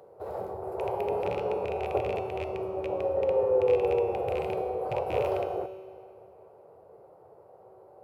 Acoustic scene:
bus